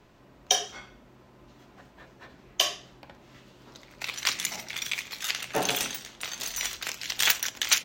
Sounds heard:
keychain, light switch